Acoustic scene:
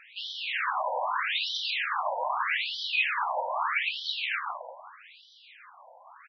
park